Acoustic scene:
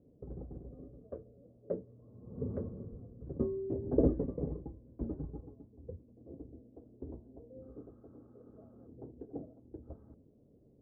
kitchen